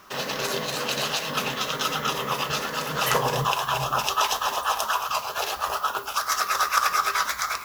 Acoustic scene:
restroom